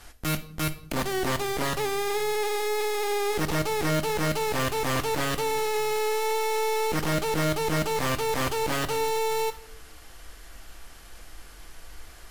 When the switch is turned on it creates horrible, distorted, howling glitchy feedback. This sample contains a variety of phrases in C minor at 135 BPM.